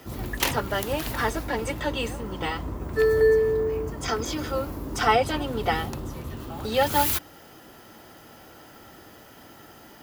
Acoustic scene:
car